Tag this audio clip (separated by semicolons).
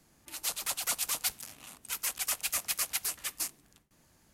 Belgium; CityRings; mySound